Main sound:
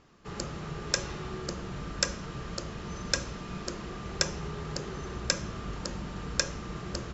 valve